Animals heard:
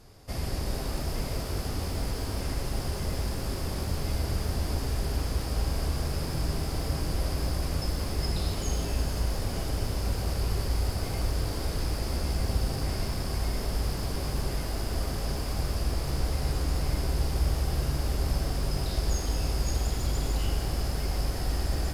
Song Sparrow